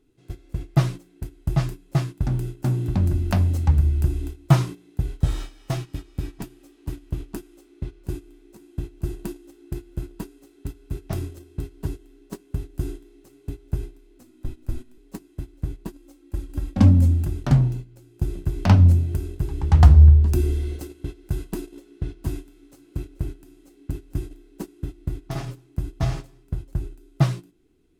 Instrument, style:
drum kit, latin